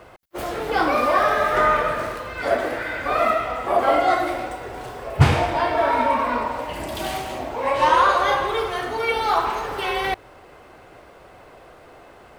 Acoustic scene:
crowded indoor